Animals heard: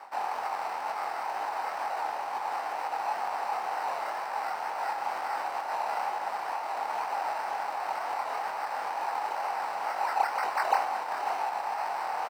American Crow, Chestnut-sided Warbler, Red-eyed Vireo